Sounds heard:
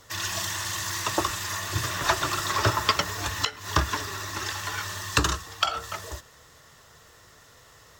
cutlery dishes, microwave, running water